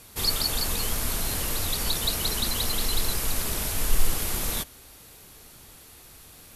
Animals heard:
Hawaii Amakihi